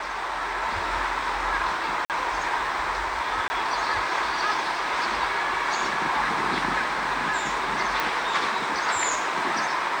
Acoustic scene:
park